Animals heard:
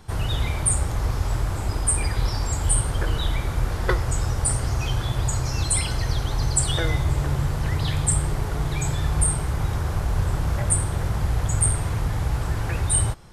Common Yellowthroat, Gray Catbird, Song Sparrow, unidentified bird